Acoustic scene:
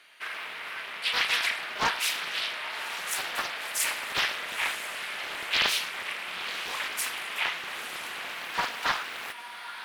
subway